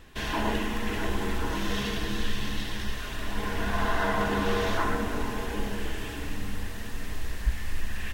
GGB suspender SE60SW
Contact mic recording of the Golden Gate Bridge in San Francisco, CA, USA at southeast suspender cluster #60. Recorded December 18, 2008 using a Sony PCM-D50 recorder with hand-held Fishman V100 piezo pickup and violin bridge.
wikiGong, contact, Fishman